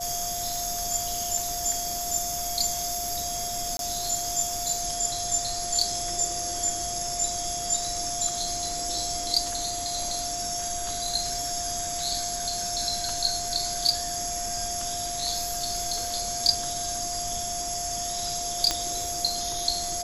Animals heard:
Blue-crowned Trogon, Fasciated Antshrike, Hauxwell's Thrush